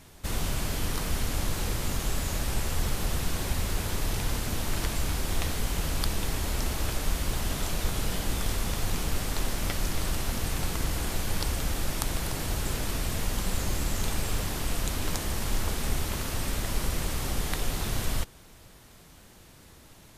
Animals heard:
Black-and-white Warbler